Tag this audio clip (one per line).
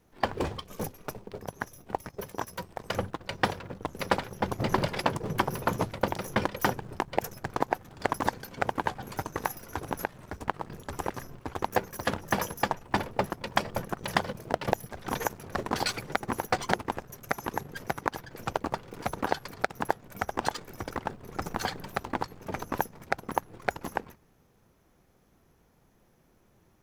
carriage
horse
wagon